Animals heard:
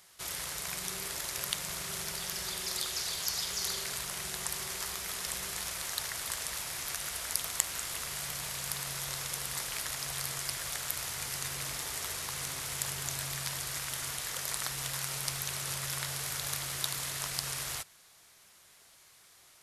Ovenbird